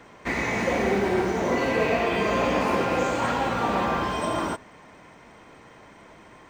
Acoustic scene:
subway station